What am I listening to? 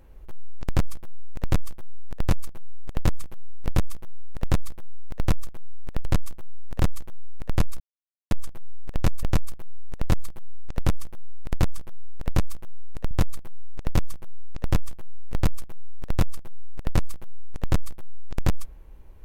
Worlds Most Annoying Noise
This happened when I pulled the mic out of the computer in audacity, this will loop.